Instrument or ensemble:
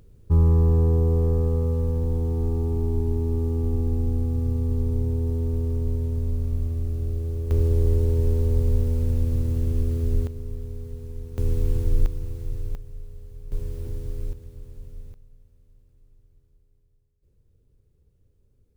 grand piano